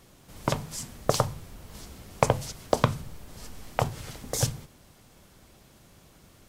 ceramic 10b startassneakers shuffle tap threshold
Shuffling on ceramic tiles: low sneakers. Recorded with a ZOOM H2 in a bathroom of a house, normalized with Audacity.
footsteps, steps